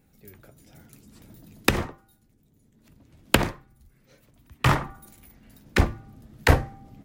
Table Slam
Adam slamming his fist on a wooden table.
table, pound, knocking, fist